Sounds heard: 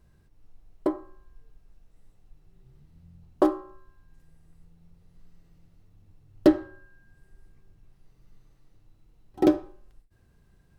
sink (filling or washing), domestic sounds and home sounds